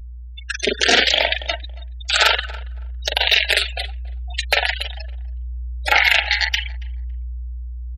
Wet Crunching 3
Wet crunching sounds of a bell pepper. Could be used for a zombie eating brains, or maybe some fast growing vines in a cave. Or perhaps stepping on some wet earth. Slightly echo room. Endless opportunities.
Recorded on a Blue Yeti Microphone. Background noise removal.
apple, bell, bite, chew, crunch, eat, grow, interior, munch, pepper, vines, wet, zombie